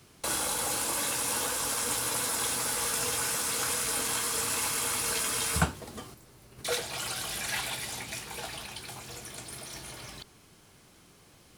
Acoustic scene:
kitchen